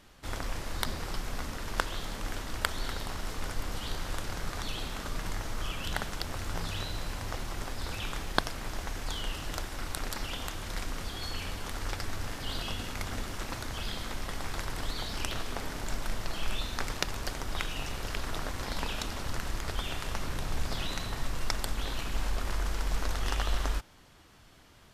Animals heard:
Red-eyed Vireo